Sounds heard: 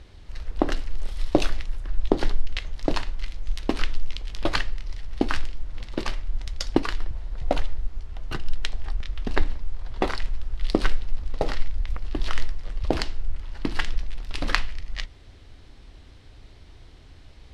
footsteps, light switch